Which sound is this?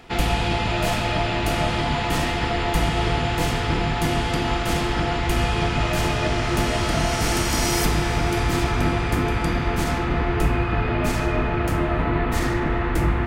Another very old production, I think this one's from around 2009 even!
Using the reverb of a chord I made on my guitar I created a drone-y, washed out sound. Added some subtle bitcrushed drums, cymbals and a VST synthesizer plays some notes to fill it out a bit, and a dark brooding bass-like instrument pulls up near the end of the track.
ambient, drone, drums, freaky, guitar, horror, mysterious, sinister, synth